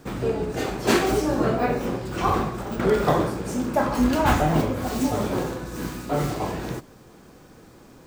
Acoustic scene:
cafe